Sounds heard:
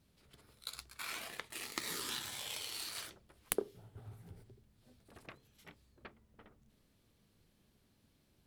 tearing